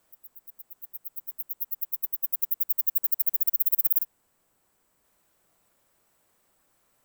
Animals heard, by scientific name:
Platystolus martinezii